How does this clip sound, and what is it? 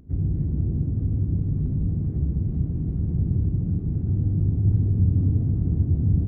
Space Sweep 10
This sample is part of the “Space Sweeps” sample pack. It is a 1:10 minutes long space sweeping sound with frequency going from low till high. Stays quite low but evolves slowly. Created with the Windchimes Reaktor ensemble from the user library on the Native Instruments website. Afterwards pitch transposition & bending were applied, as well as convolution with airport sounds.
ambient, drone, reaktor, soundscape, space, sweep